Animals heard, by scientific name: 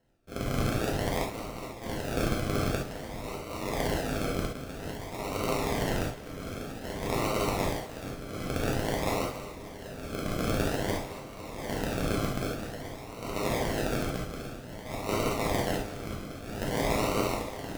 Uromenus elegans